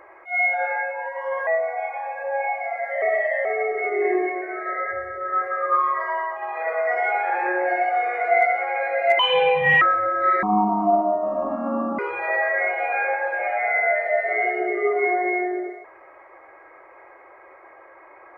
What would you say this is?
20795 djgriffin ice cream van 06-loopable
A Field Recording of an ice cream truck passing by two buildings playing the song What Child is This. The sound was originally made by djgriffin, redone once by zerolagtime, and then redone a second time by me. Added Additions: Put through low pass and high pass filters. Added reverb. And normalized a bit. Also made fully loopable. Enjoy. Comment if you want. Thanks. Made with Audacity.